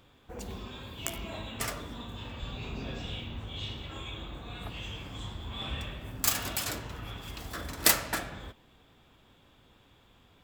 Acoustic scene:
elevator